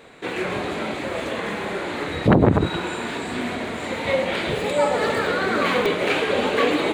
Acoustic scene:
subway station